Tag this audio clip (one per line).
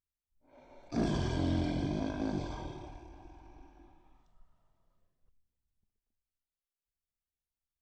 angry
fake
horror
lion
cat
jungle
growling
monster
exotic
beast
feline
scary
scare
animal
growl
scream
creature
roar